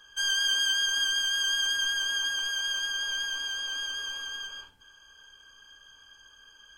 violin arco vib G5
violin arco vibrato
arco, violin